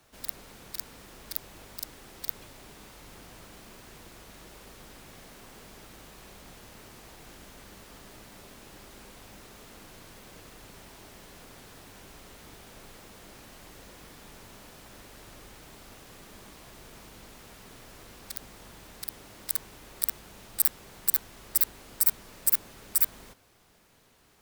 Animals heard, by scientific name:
Antaxius spinibrachius